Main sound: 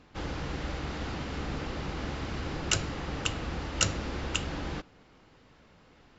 valve